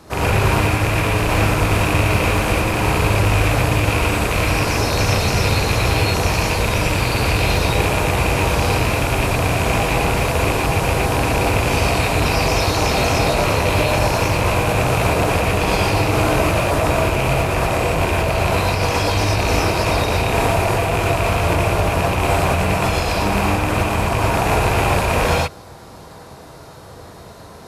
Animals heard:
American Goldfinch, Gray Catbird